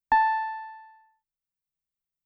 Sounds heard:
piano, keyboard (musical), musical instrument, music